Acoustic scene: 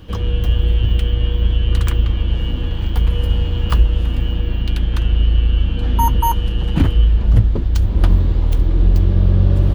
car